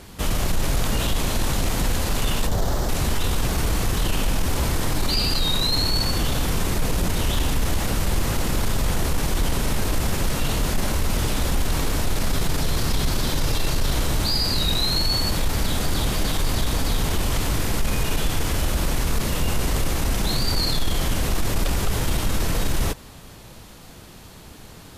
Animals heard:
Eastern Wood pewee, Hermit Thrush, Ovenbird, Red-eyed Vireo